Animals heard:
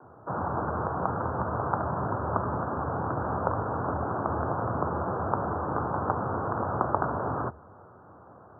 Blackburnian Warbler